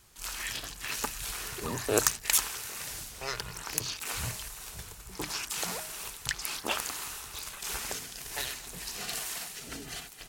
20180429 Squeezing a big, wet sponge
gurgle, monster, onesoundperday2018, slime, sponge, squash, vocal-like, water, wet